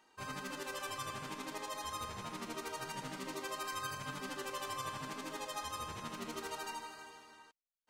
A synth loop arpeggio in 3/4.
arpeggio, beautiful, bright, synth, tremelo